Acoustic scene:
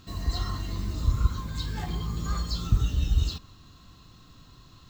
park